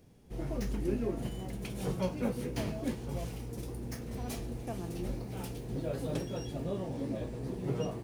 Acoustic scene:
cafe